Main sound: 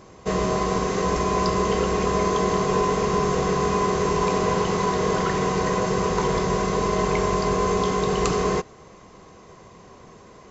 pump